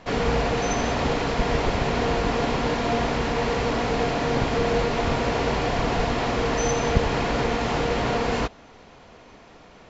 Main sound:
fan